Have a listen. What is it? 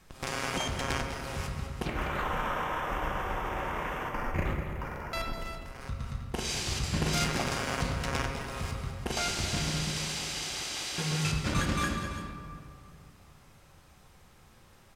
Circuit bent drum sounds 2
Circuit bent Casio MT-260 with added patchbay producing unusual drum patterns and glitches.